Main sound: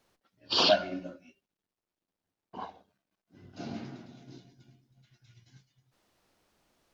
cough